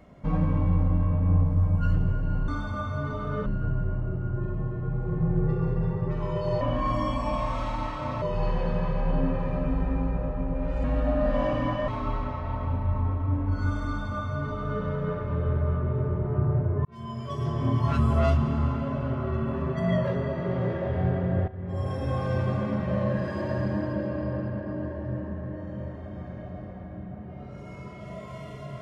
Synthesized scraping and howling sounds.